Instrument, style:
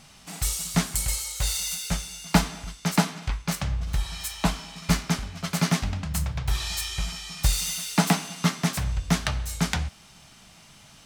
drum kit, neworleans